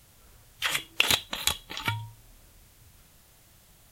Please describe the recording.
opening a bottle with a turning cap.
bottle, open, turning, drink, twisting